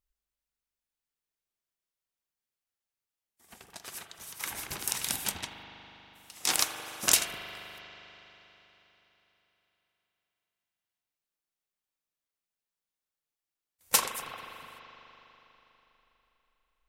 Distinct sounds of opening a paper envelope, pulling out a letter and moving the paper around in different ways. This was originally recorded for a theatre play with a pantomime sequence of handling a letter. Recorded with a matched pait of Rode NT 5 Microphones.
crumple, letter, paper, rustling, tear